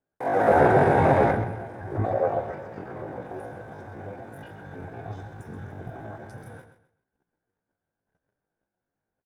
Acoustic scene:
subway